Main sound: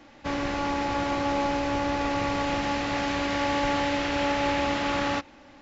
fan